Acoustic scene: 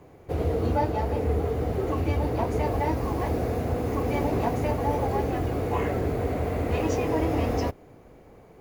subway